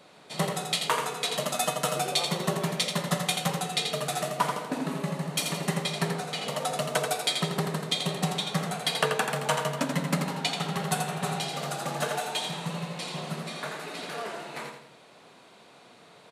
14th Street Bucket Subway Percussion
A bucket percussionist in 14th st subway station.